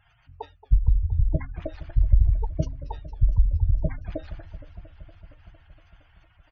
Weird Drum Loop
Bpm: 96